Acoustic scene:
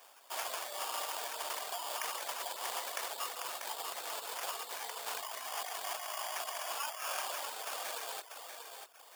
cafe